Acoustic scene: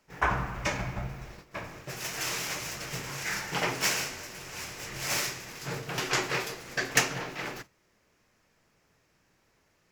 restroom